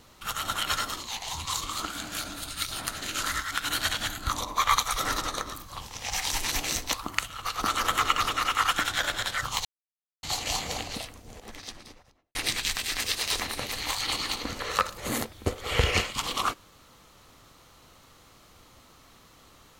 Cleaning teeth with toothbrush.
cz, cleaning, tooth, hygiene, panska, toothbrush, teeth, bathroom, brushing